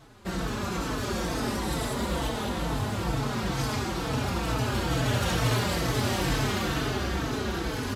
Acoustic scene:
street